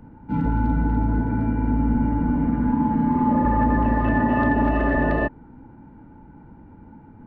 industrial sky
Grey smoke coming from the factory complex is turning into the clouds covering the sky... Where are all the colors?
grey, cinematic, film, sky, scary, long, sci-fi, soundscape, walk, factory, soundtrack, music, free, slow, game, dark, ambient, journey, atmospheric, industrial, creepy, movie, dynamic, rhytmic, ecology